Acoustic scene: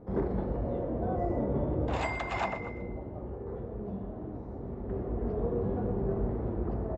cafe